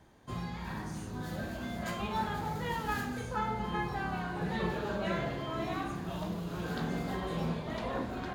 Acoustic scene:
restaurant